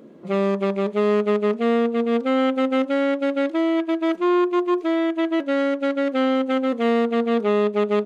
Sax Alto - F minor
Part of the Good-sounds dataset of monophonic instrumental sounds.
instrument::sax_alto
note::F
good-sounds-id::6640
mode::natural minor
neumann-U87, Fminor, scale, good-sounds, sax, alto